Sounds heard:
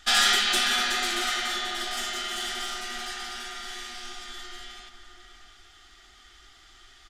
crash cymbal, cymbal, percussion, musical instrument, music